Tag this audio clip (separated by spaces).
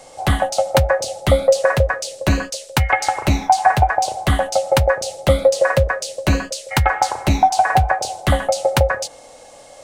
120bpm beat conga congas crazy-percussion flanger loop original percussion rhythm rhythmic